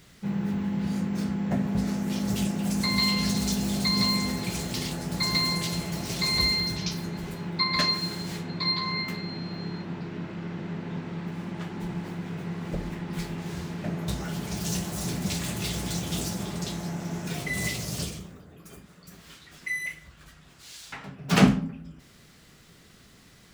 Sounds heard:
microwave, phone ringing, running water